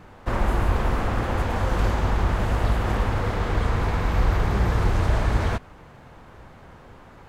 Calidoscopi19 Pont Sarajevo 2
Urban Ambience Recorded at Pont de Sarajevo in April 2019 using a Zoom H-6 for Calidoscopi 2019.
Calidoscopi19, Humans, Monotonous, Nature, Pleasant, Quiet, Simple, SoundMap, Traffic, TrinitatVella